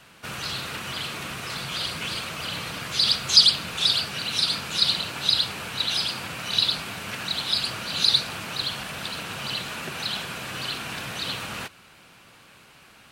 19072014 early saturday morning
An early Saturday morning with lots of birds, traffic, and a car pulling out of drive. Quite simple really
birds, field-recording, traffic, morning, ambience, car